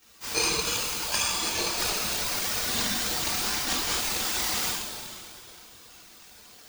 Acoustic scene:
kitchen